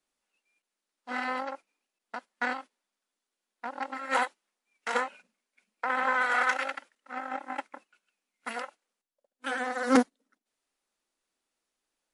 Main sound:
insect buzz